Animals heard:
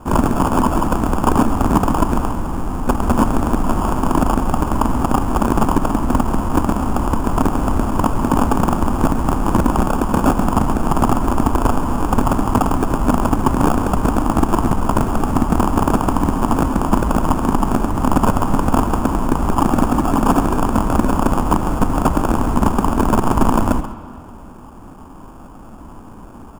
Dusky Flycatcher, MacGillivray's Warbler, Mountain Chickadee